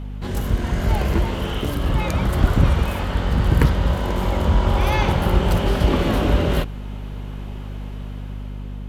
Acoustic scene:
residential area